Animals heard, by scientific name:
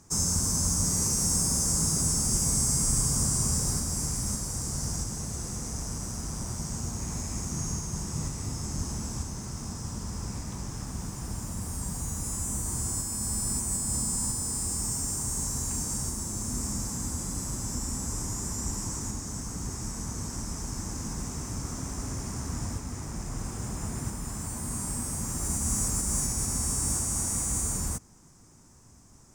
Neotibicen canicularis